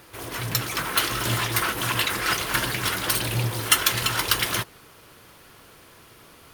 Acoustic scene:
kitchen